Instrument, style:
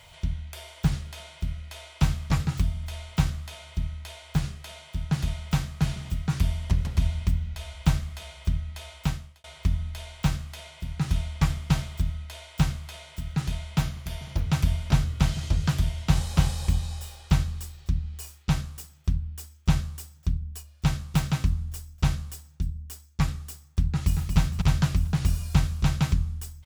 drum kit, rock